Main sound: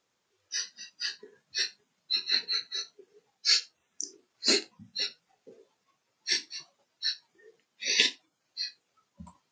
sniff